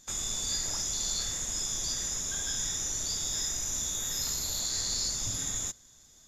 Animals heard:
unidentified bird